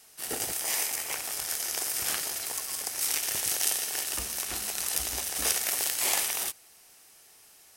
Metallinen ulkogrilli. Grillataan makkaraa. Välineiden kolahduksia, rasvan tirinää. Makkaroita käännellään välillä. Lähiääni. 1'48" ritilä pois grillistä ja siiretään kauemmas. Paikoin vähän lintujen ääniä.
Paikka/Place: Suomi / Finland / Kitee, Kesälahti, Ruokkee
Aika/Date: 12.08.2001